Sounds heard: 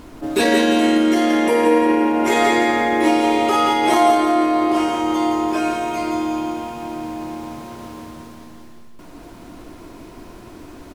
harp, musical instrument, music